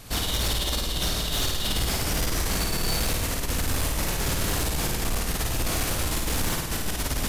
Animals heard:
Black-throated Green Warbler, Ovenbird